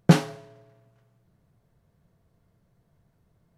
Part of "SemiloopDrumsamples" package, please dl the whole package.. With 'semilooped' I mean that only the ride and hihat are longer loops and the kick and snare is separate for better flexibility. I only made basic patterns tho as this package is mostly meant for creating custom playalong/click tracks.
No EQ's, I'll let the user do that.. again for flexibility
All samples are Stereo(48khz24bitFLAC), since the sound of the kick naturally leaks in the overheads and the overheads are a big part of the snare sound.